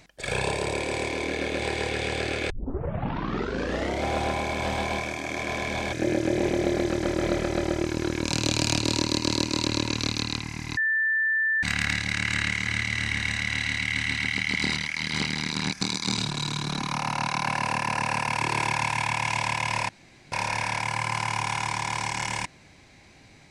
Smallest excavator working. One cylinder engine drives the hydraulic system. You hear varaiations of the sound depending on the load.
hydraulic, motor, engine, diesel, excavator